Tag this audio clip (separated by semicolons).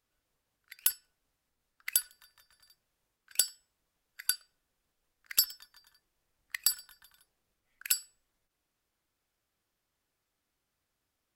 lid; lighter; metal; open; zippo